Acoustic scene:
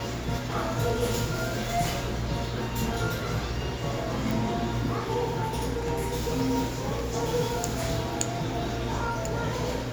cafe